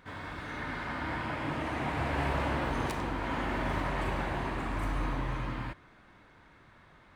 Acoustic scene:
street